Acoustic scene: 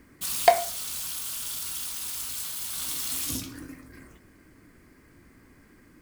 restroom